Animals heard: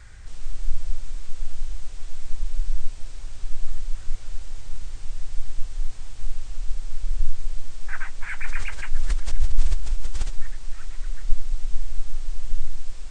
Band-rumped Storm-Petrel